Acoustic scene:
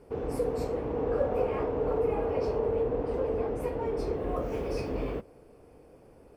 subway